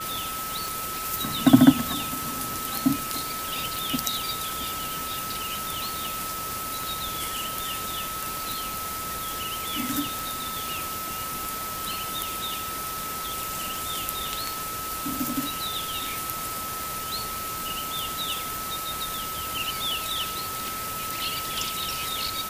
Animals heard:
Fork-tailed Drongo, Red-backed Scrub-Robin